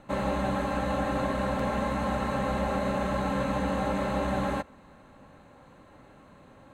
Created using spectral freezing max patch. Some may have pops and clicks or audible looping but shouldn't be hard to fix.
Atmospheric, Background, Everlasting, Freeze, Perpetual, Sound-Effect, Soundscape, Still